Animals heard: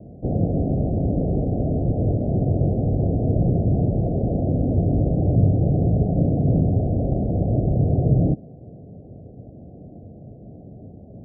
Hermit Thrush, Northern Parula, Ovenbird, Red-eyed Vireo